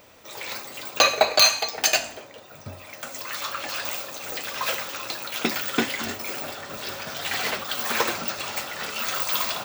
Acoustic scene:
kitchen